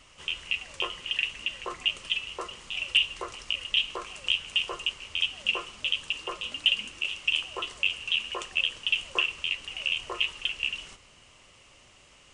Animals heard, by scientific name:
Boana bischoffi, Boana faber, Physalaemus cuvieri, Sphaenorhynchus surdus